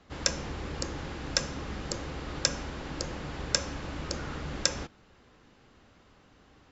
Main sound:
valve